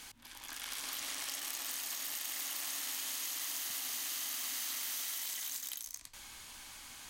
RAIN STICK B 007
This sample pack contains samples of two different rain sticks being played in the usual manner as well as a few short incidental samples. The rain stick is considered to have been invented in Peru or Chile as a talisman to encourage rainfall however its use as an instrument is now widespread on the African continent as well. These two rainsticks were recorded by taping a Josephson C42 microphone to each end of the instrument's body. At the same time a Josephson C617 omni was placed about a foot away to fill out the center image, the idea being to create a very wide and close stereo image which is still fully mono-compatible. All preamps were NPNG with no additional processing. All sources were recorded into Pro Tools via Frontier Design Group converters and final edits were performed in Cool Edit Pro. NB: In some of the quieter samples the gain has been raised and a faulty fluorescent light is audible in the background.
weather, rattle, ghana, chilean, ghanaian, stick, storm, shaker, instrument, chile, peruvian, percussion, rain, rainstick, peru